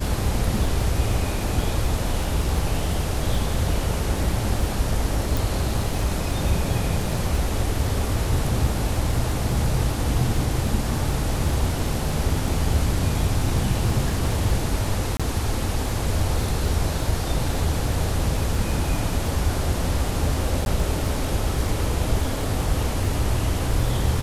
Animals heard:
Tufted Titmouse